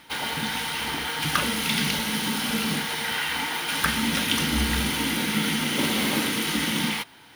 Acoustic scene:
restroom